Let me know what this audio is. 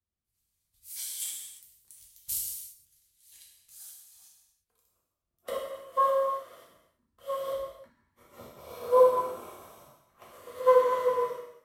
Pushing The Straw
A fresh straw being pushed into a soft drink cup and scraping along the plastic lid.
One of the few sounds that give me goosebumps on my arms ...
Cola, Straw, Food, Fast, Drink, Cup, Soft, Painful, Coke